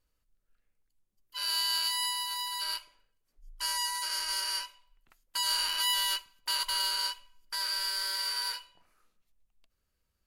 I recorded the sound of the oboe reed I made by myself in my house , in Rome , on September 12 . I recorded with a Tascam DR - 05 .
instrument, oboe, orchestra, reed, woodwind